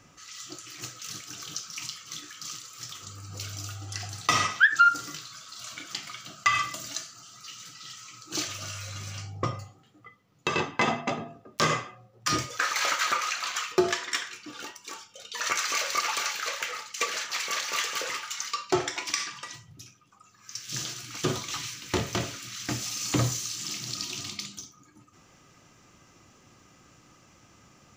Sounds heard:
cutlery dishes, phone ringing, running water